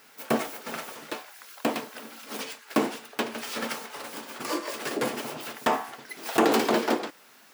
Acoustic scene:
kitchen